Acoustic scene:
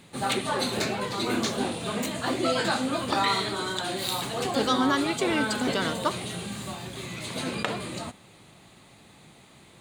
crowded indoor